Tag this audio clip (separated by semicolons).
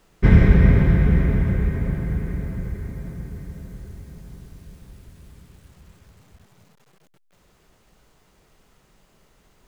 bassdrum; club; crisp; kick; reverb